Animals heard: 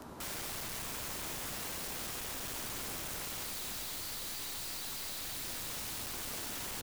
Ovenbird